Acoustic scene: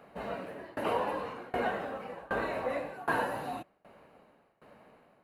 cafe